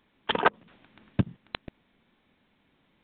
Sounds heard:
telephone, alarm